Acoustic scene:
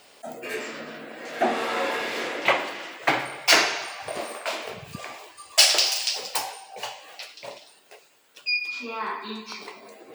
elevator